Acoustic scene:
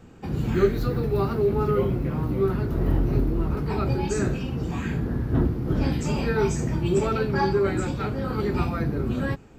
subway